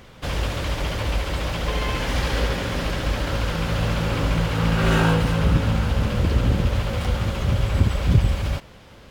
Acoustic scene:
street